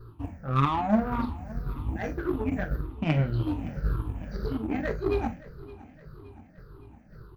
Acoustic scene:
park